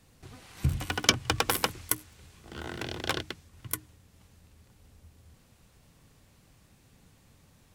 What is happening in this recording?
By request.
Foley sounds of person sitting in a wooden and canvas folding chair. 7 of 8. You may catch some clothing noises if you boost the levels.
AKG condenser microphone M-Audio Delta AP